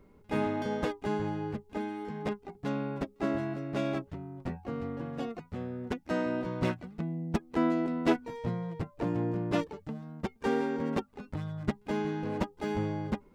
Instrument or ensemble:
acoustic guitar